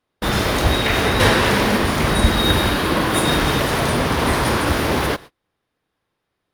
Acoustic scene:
subway station